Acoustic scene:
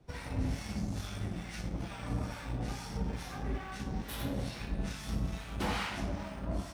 cafe